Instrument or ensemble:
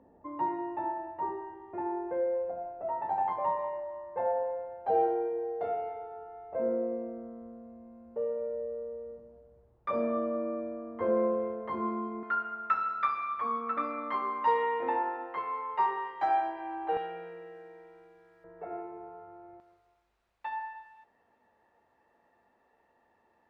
solo piano